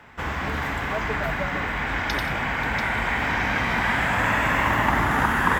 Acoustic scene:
residential area